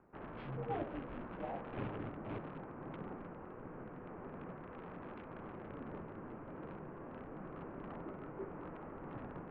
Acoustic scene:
bus